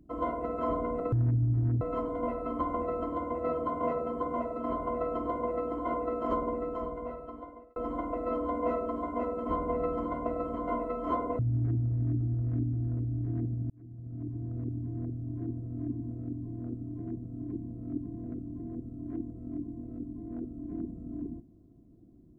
Making weird sounds on a modular synthesizer.
analog, electronic, modular, noise, synth, synthesizer, synth-library, weird